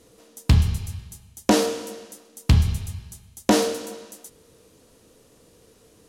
Slow Drum Loop Transition
A slow drum loop ending with a transition to the next measure. Created with Guitar Pro 6 Trail Version.
Slow, snare, drumkit, loop, beat, music, kit, drum, instrument, transition